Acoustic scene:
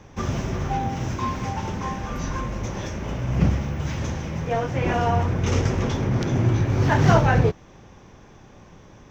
bus